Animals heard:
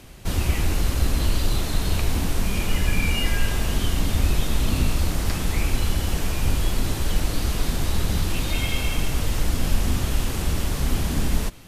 Eastern Wood pewee, Veery, Wood Thrush, Yellow-rumped Warbler